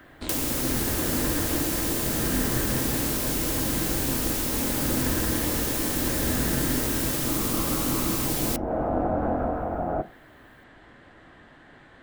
Recording of a bass drone, processed with Audiobulb AMBIENT software